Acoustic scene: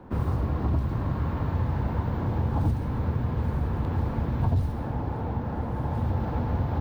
car